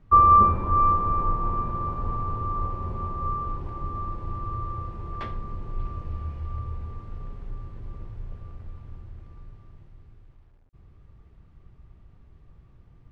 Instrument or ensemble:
grand piano